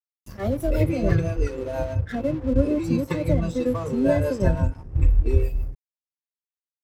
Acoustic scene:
car